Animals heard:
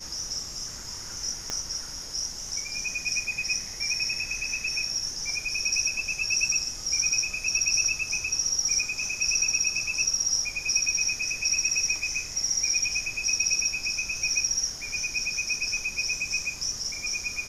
Great Antshrike, Screaming Piha, Thrush-like Wren